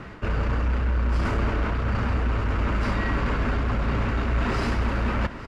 Ambience Rome Bus Station 005
Station, Ambience